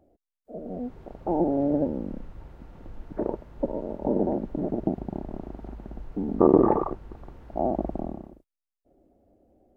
sonido tripas
ruido tripa belly noise
tripa, noise, ruido, belly